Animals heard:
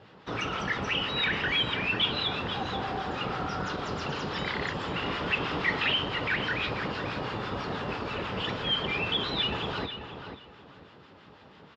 Variable Sunbird